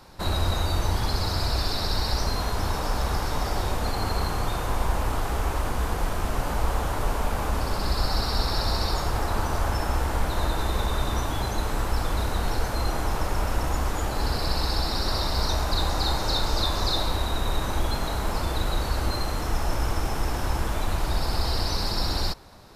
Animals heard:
Ovenbird, Pine Warbler, Winter Wren